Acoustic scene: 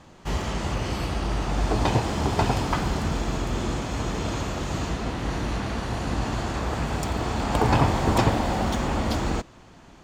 residential area